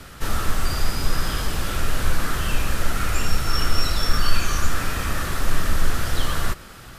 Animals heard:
American Crow, Black-throated Green Warbler, Red-eyed Vireo